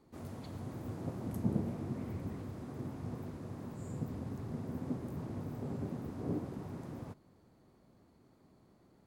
VELESAJAM PTICE NA DRVETU DVORISTE PAV16 GRMI SEVA
Zagreb fair, open space (yard), trees between buildings. Many birds sing at the trees then fly away. Some thunders and distant rumble. Wind. Trees and leaves rustling. Recorded with tascam dr-05.
fly, small, ambiance, birds, fair, open, 3am, dawn, ambience, space, soundscape, many, zagreb, atmosphere, away, field-recording, atmos